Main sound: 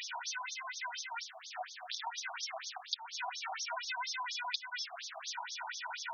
mosquito